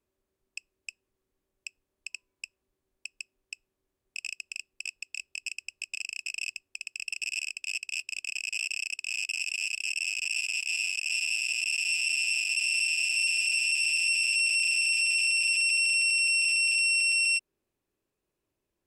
Geiger Counter Radioactive
This was a happy accient. I was charging a drone battery though an adapter with overvoltage protection, which started beeping and increasing in frequency as the battery got close to full charge.
There is a good bit of sound at the end, when I pulled off the battery and the capacitors in the charger discharged.
Have fun with it! Cheers!
Recorded on Zoom F1 with XYH-5.
Power, Geiger-Counter, Radiating, Apocalypse, Ionizing, Counter, Radioactive, Geiger, Hazard, Radiation, Nuclear